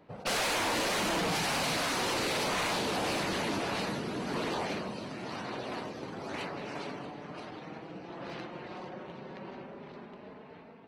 Tomahawk Missile Rocket Launch 2
BGM-109 Tomahawk Land Attack Missile Launch.